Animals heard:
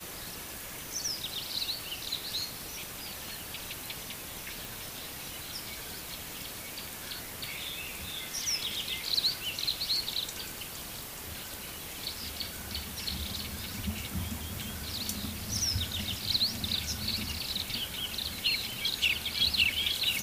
Brimstone Canary